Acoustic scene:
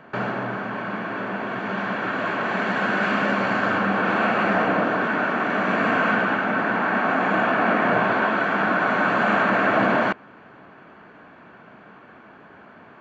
street